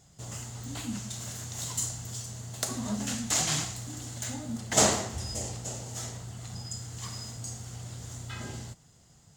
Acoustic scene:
restaurant